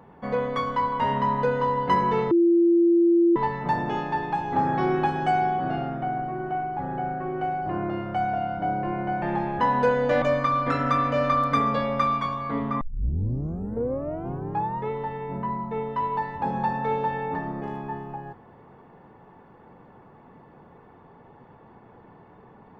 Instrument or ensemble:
solo piano